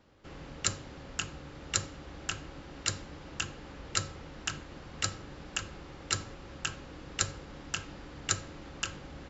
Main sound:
valve